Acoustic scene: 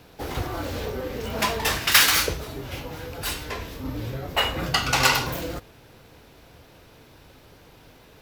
restaurant